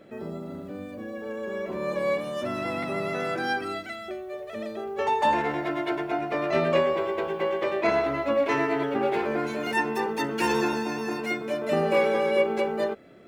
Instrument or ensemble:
accompanied violin